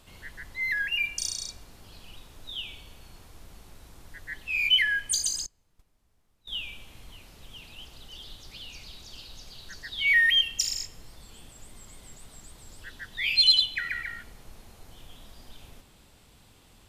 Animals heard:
Black-and-white Warbler, Black-throated Green Warbler, Blue Jay, Ovenbird, Red-eyed Vireo, Scarlet Tanager, Veery, Wood Thrush